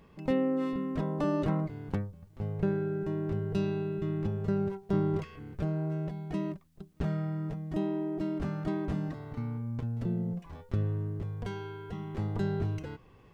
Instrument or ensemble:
acoustic guitar